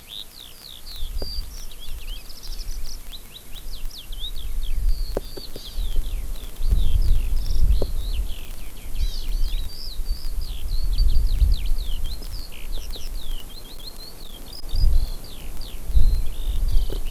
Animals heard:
Eurasian Skylark, Hawaii Amakihi